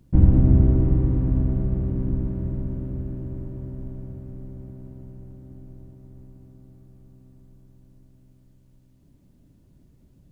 BRUNIER Lucas 2016 2017 bass
I used the vst Sylenth1 on FL Studio for this, i made a synthesizer with four differents oscillators. After i put a cutoff who cut highpass. Moreover, i put differents effects like distortion, delay, reverb or pitch.
Le bruitage est composé de 4 sons synthétiques. C’est un son cannelé continu avec une itération variée. Son timbre harmonique est terne et pesant.
Le grain parait rugueux, avec en fond un son lisse qui va et vient.
Il y’a une attaque qui revient en boucle puis les fréquences aiguës sont sinusoïdalement plus ou moins forte.
Les variations de hauteurs sont dû au calibrage, il y’a un filtrage des fréquences permettant au son de faire des variations serpentines.
ambient, bass, darkness, fear, loop, synth, tension